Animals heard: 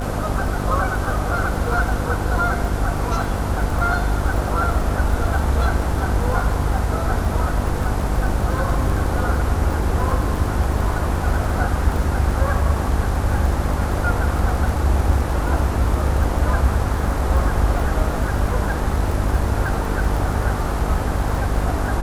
Canada Goose